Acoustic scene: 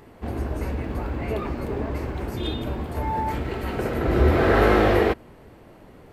street